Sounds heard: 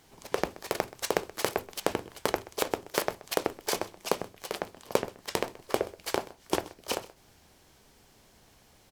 run